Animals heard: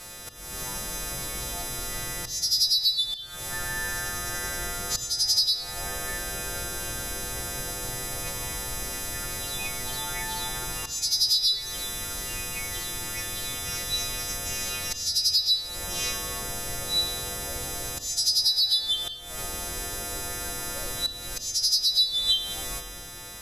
Red-backed Scrub-Robin